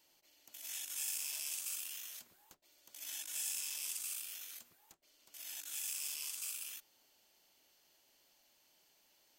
atari printer
very loud atari matrix printer